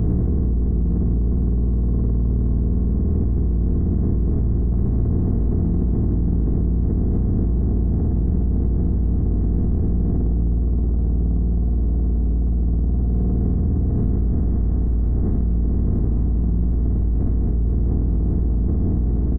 A violin pitched down and effected.
violin, drone, tense, suspense